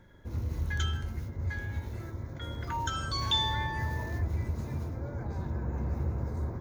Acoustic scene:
car